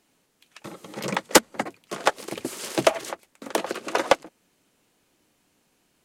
20150712 car.glove.compartment
someone opens the glove compartment of a car, seeks around and then closes. Shure WL183 into Fel preamp, PCM M10 recorder
automobile, car, door, driving, field-recording, parking, searching, truck, vehicle